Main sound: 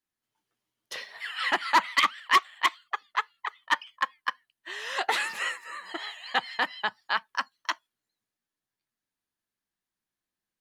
laughter